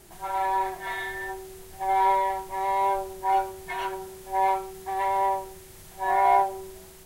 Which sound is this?
Raw recording of violin doodling recorded with the built in crappy microphones on an HP laptop with my ancient cool edit 96.
violin, improvization, noisy